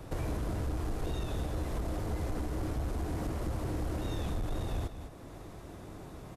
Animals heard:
Blue Jay